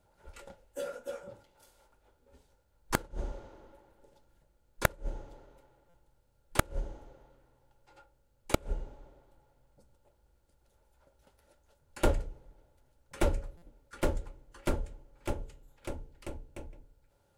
Metallic door open close.
door, hit